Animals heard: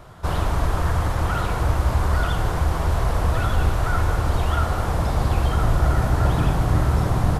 American Crow, Red-eyed Vireo